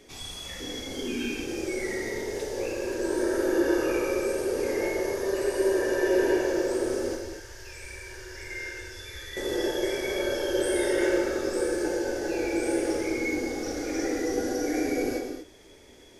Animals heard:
Amazonian Grosbeak, Hauxwell's Thrush